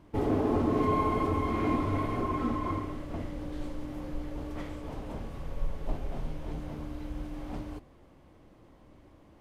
paris subway 02
On the 7 line of the Paris Metro, riding from the Sully Morland station to the Censier Daubenton station, facing the back of the subway car
Recorded on 7 June 2011 with a Zoom H4. No processing.